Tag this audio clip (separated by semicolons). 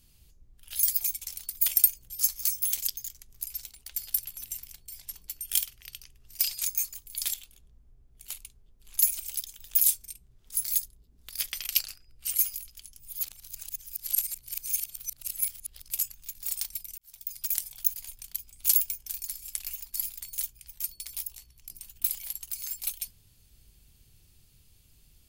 keys; different